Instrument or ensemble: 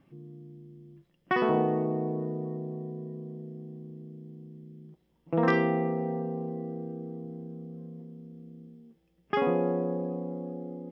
electric guitar